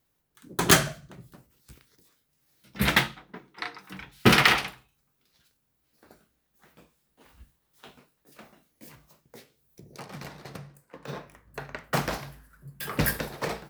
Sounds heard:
door open close, footsteps, wardrobe drawer open close, window open close